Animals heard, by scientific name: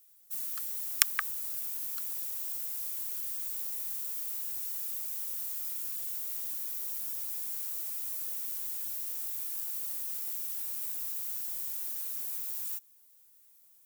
Omocestus bolivari